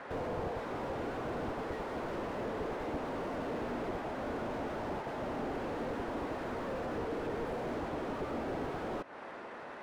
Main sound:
train